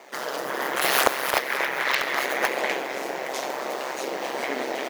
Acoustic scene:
crowded indoor